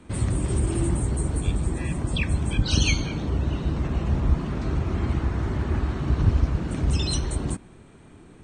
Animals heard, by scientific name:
Yoyetta celis